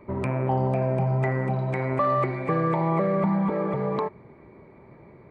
1022 solar modseq
semi-generative melodic analog sequence drenched in delay and reverb.
key of C pentatonic minor, 96bpm.
Moog Matriarch sequenced by Intellijel Metropolis, filtered by SSF Stereo Dipole and reverb by Noise Engineering Desmodus Versio.
minimally post-processed in Ableton with compression, eq, and transient control.
ambient, melodic, modular, pretty, synthesizer